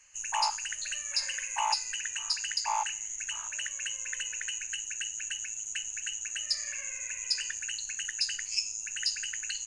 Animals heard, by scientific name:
Dendropsophus nanus, Leptodactylus podicipinus, Physalaemus albonotatus, Scinax fuscovarius